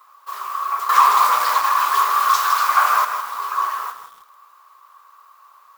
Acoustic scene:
restroom